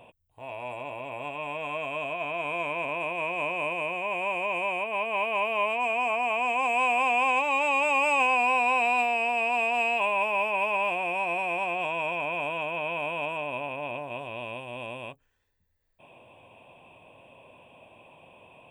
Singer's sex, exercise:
male, scales